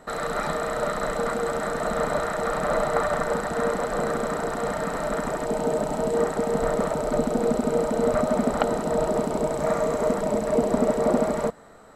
Cam-internal
electronic, noise, strange, weird